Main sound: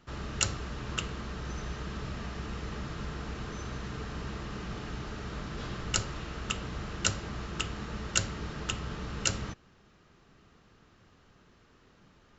valve